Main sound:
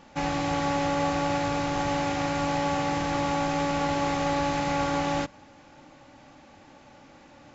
fan